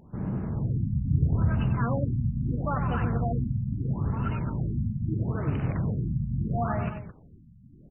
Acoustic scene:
car